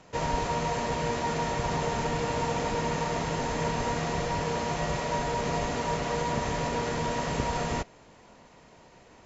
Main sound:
fan